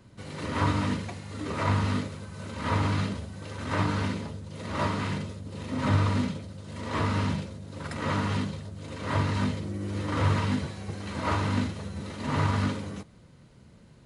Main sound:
washing machine